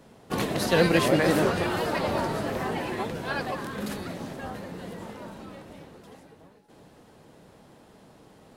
Prague city center recorded with Zoom H-1 on 21th December 2013.